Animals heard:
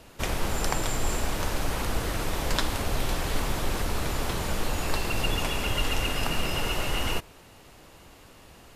Golden-crowned Kinglet, Northern Flicker